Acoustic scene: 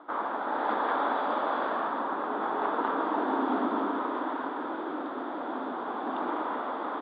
street